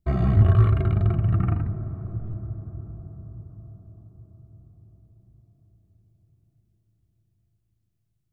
Deep sea monster
Going for a Deep Sea type groan.